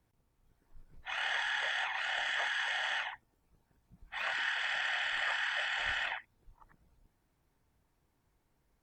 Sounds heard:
camera, mechanisms